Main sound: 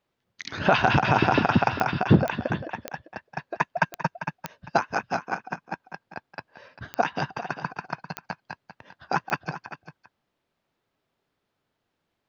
laughter